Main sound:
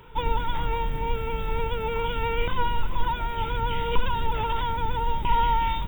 mosquito